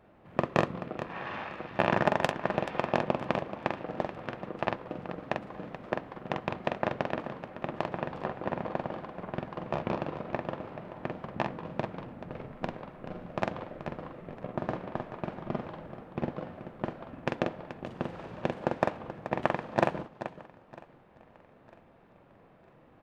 New year fireworks